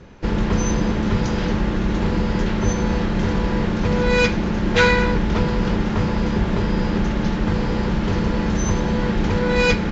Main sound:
slide rail